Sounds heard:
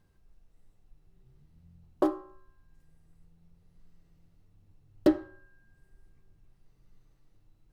sink (filling or washing), domestic sounds and home sounds